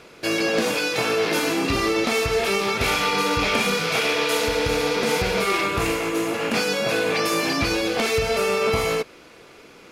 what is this
Ableton Live rock garage jam
THis is simple rock-guitar improvisation at home with abletone life. Gnashing guitar riffs and melodic solo part.
Key - A.
Tempo - 81 bpm.